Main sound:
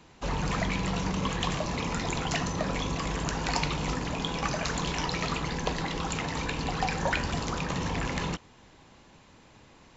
pump